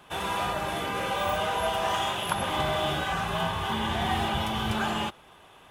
This is when 12am hit on New Years Eve in Hollywood, CA along the blvd. This is recorded from inside a vehicle as it rolled along for about a half mile.